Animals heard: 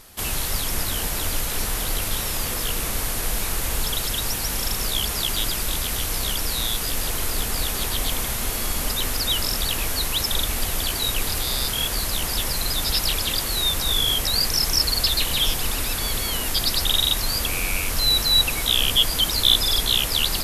Eurasian Skylark